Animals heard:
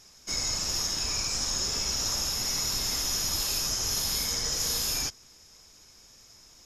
Amazonian Motmot, Buff-throated Woodcreeper, Hauxwell's Thrush, Speckled Chachalaca